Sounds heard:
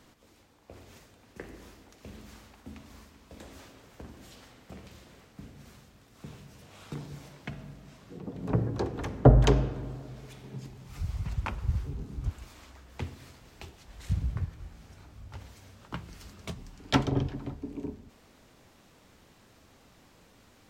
door open close, footsteps